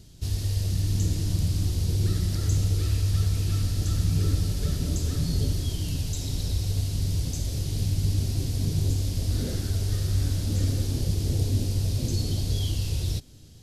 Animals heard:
American Crow, Eastern Towhee